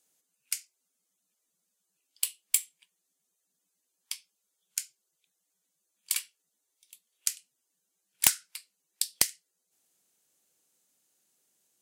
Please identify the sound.
Random clicks from a Colt 45 replica.